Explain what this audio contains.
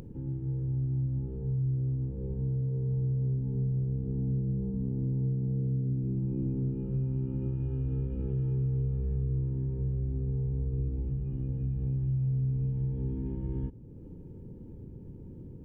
Pad 008 - La Doceur - C3
This sample is part of the “Pad 008 – La Doceur” sample pack. Nice pad, quite soft. The pack consists of a set of samples which form a multisample to load into your favorite sampler. The key of the sample is in the name of the sample. These Pad multisamples are long samples that can be used without using any looping. They are in fact playable melodic drones. They were created using several audio processing techniques on diverse synth sounds: pitch shifting & bending, delays, reverbs and especially convolution.